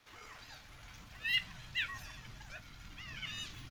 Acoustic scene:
park